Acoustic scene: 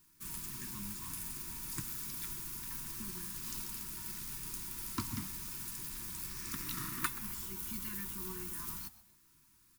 restaurant